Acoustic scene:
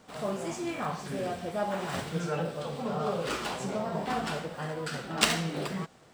crowded indoor